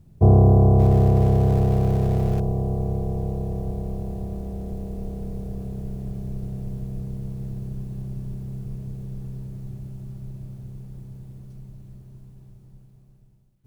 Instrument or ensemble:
grand piano